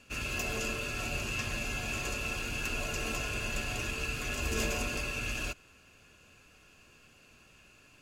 ambient noise (radiator)
Recording of ambient room noise with a relatively uncooperative radiator.
ambience, MTC500-M002-s14, radiator, room-noise